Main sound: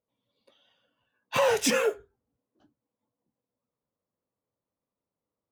sneeze